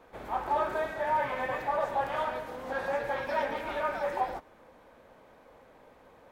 speech using a megaphone in a demonstration against upcoming modifications to Spanish immigration law to make it more restrictive. Some voices of passing people can also be heard. Recorded along Calle Tetuan (Seville, Spain) using Edirol R09 internal mics
city, drum, field-recording, marching, megaphone, parade, percussion, seville, slogans, spanish, vocal